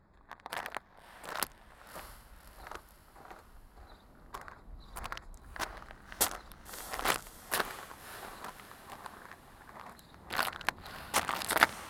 Walking on gravel
Recorded with ZOOM H1. Walking on the gravel on my parking lot. Birds can be heard in the background.
stones, walking, birds, gravel, ambient, shoes, field-recording